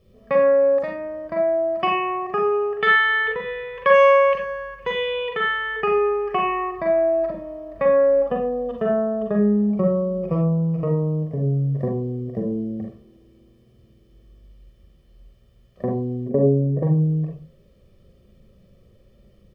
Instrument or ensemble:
electric guitar